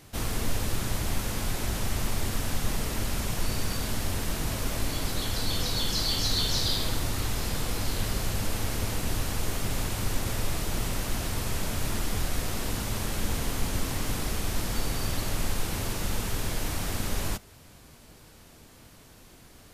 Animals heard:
Black-throated Green Warbler, Ovenbird